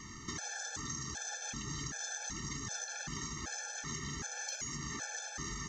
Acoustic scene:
kitchen